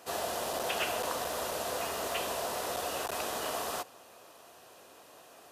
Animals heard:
Common Grackle